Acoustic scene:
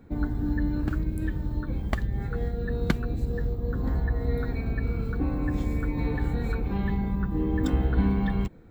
car